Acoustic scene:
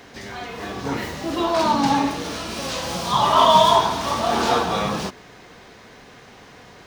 crowded indoor